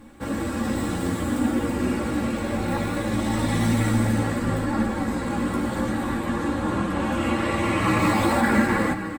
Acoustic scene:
street